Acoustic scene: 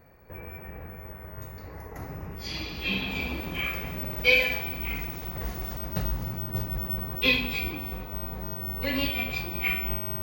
elevator